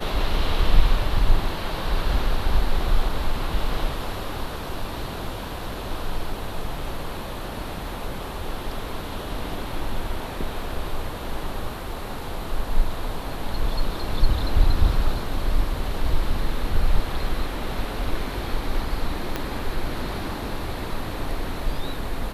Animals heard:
Hawaii Amakihi